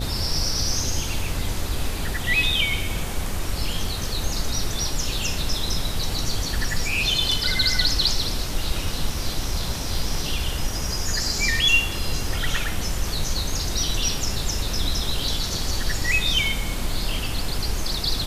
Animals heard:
Black-and-white Warbler, Black-throated Blue Warbler, Chestnut-sided Warbler, Indigo Bunting, Ovenbird, Red-eyed Vireo, Wood Thrush